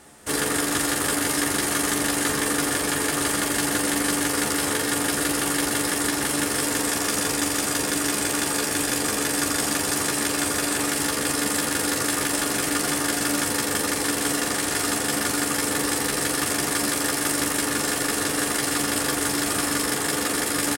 film projector 03
cinecitt, projector